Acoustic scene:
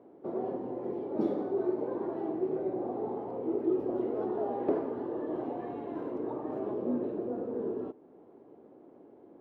cafe